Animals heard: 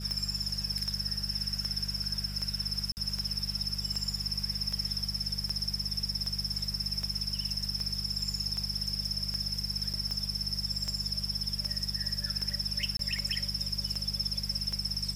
Common Bulbul